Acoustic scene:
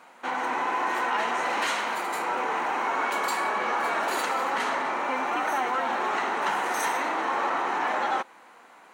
cafe